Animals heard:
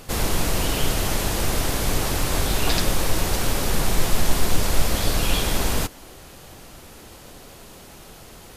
Red-eyed Vireo